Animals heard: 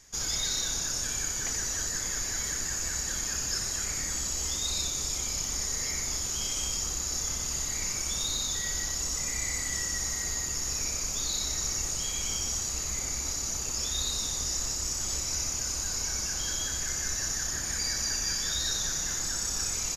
Black-faced Antthrush, Buff-throated Woodcreeper, Hauxwell's Thrush, Piratic Flycatcher